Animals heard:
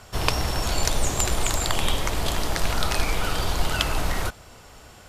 American Crow, American Robin, Black-throated Green Warbler, Blackburnian Warbler, Red-eyed Vireo